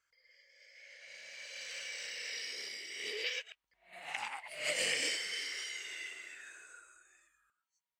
Demon Dying 1
A simple sound of a demon or paranormal creature dying or choking.
expire, die, choke, scary, horror, paranormal, ghostly, spectre, ghost, creepy, choking, evil, dying, demon, nightmare, devil, hiccup, spooky